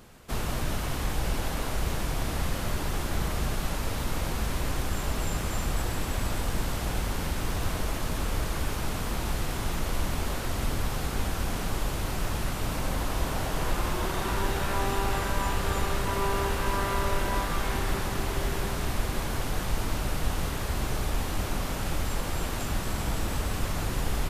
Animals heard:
Golden-crowned Kinglet